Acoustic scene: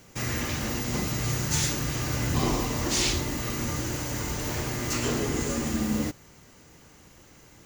elevator